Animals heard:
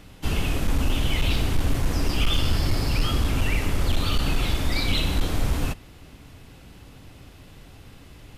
American Crow, Eastern Wood pewee, Pine Warbler, Red-eyed Vireo, Rose-breasted Grosbeak